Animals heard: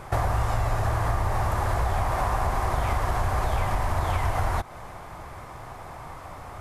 Northern Cardinal